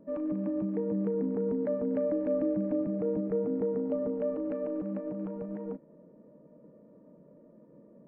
toxic arpeggiate 01
really simple pattern or arpeggio..
synth is somewhat synthetic sounding but
kinda smooth. not complicated...
synth-arp, arpeggiator, arpeggio, synth